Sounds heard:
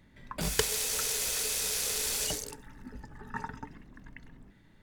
sink (filling or washing), water tap and faucet, domestic sounds and home sounds